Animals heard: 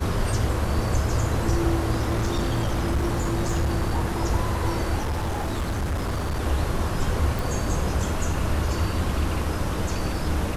Rufous-capped Warbler